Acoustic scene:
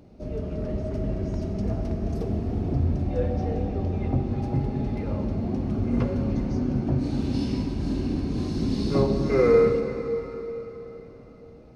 subway